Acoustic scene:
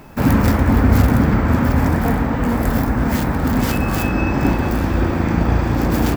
residential area